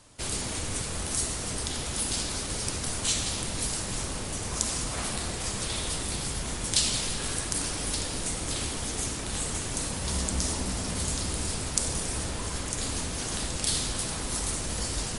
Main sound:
drip